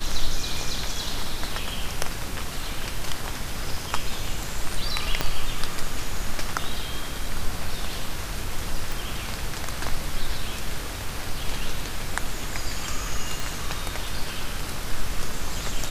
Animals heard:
American Crow, Blackburnian Warbler, Hermit Thrush, Northern Parula, Ovenbird, Red-eyed Vireo